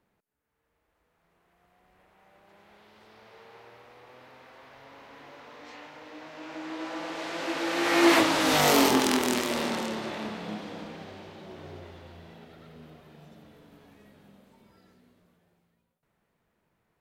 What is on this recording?
zolder mercedes W125 4
Pass by of the Mercedes W125 car on the Belgian Zolder Circuit during the Historic Grand Prix
race, vintage, circuit, mercedes, w125, belgium, historic, engine